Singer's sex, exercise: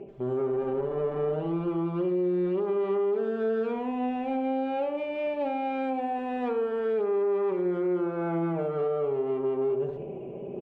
male, scales